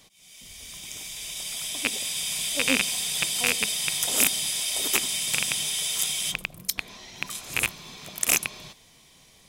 Person drk frm fount
Human drinks from water fountain.
drink, fountain